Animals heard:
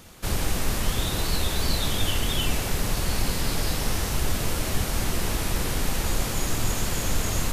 Black-and-white Warbler, Black-throated Blue Warbler, Veery